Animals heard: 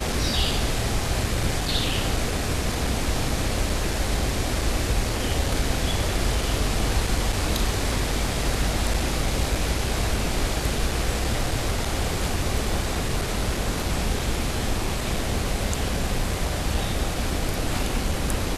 Red-eyed Vireo